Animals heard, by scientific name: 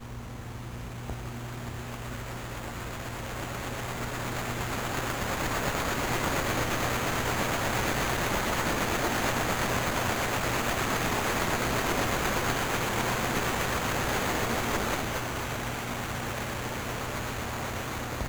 Neotibicen linnei